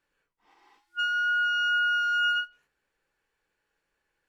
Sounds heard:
wind instrument and woodwind instrument, musical instrument, music